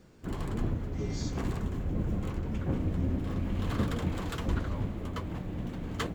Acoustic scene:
bus